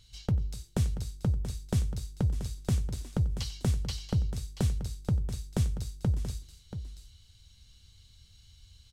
Sicily House alt Intro
Sicily House Beats is my new loop pack Featuring House-Like beats and bass. A nice Four on the Floor dance party style. Thanks! ENJOY!
bassy, dance, four-on-the-floor, italy, beat, chilled-house, house, 125bpm